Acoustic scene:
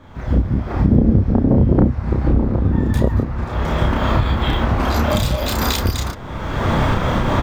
residential area